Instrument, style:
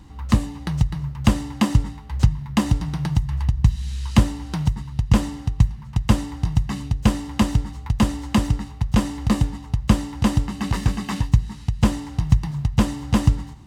drum kit, rock